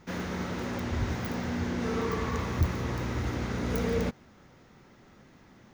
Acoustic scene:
subway station